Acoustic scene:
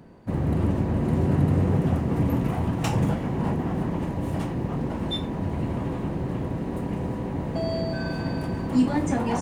bus